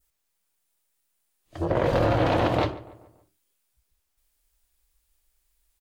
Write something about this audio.
15 odsunuti zidle
Move the chair.
skola, push, school, odsunout, move, pushing, posunout, classroom, class, chair, zidle